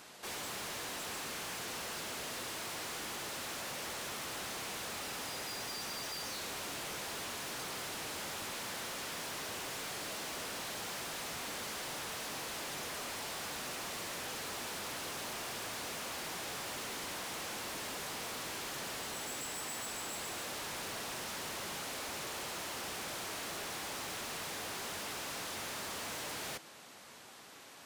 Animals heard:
Blackpoll Warbler, Yellow-rumped Warbler